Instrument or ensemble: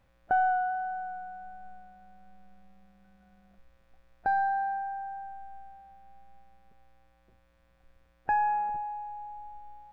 electric guitar